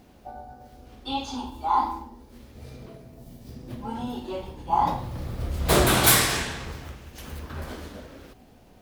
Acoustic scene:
elevator